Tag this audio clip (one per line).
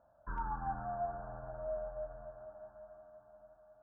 resonance
lead